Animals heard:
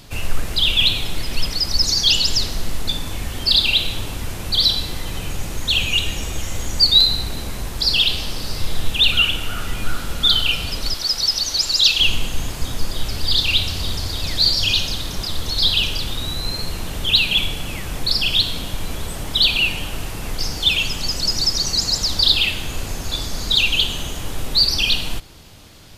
American Crow, Black-and-white Warbler, Chestnut-sided Warbler, Eastern Wood pewee, Mourning Warbler, Ovenbird, Red-eyed Vireo, Rose-breasted Grosbeak